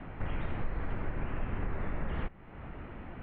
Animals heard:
Black-throated Blue Warbler, Red-eyed Vireo